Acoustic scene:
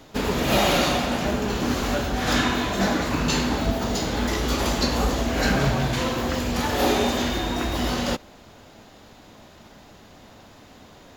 restaurant